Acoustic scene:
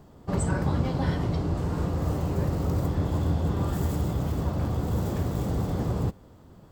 subway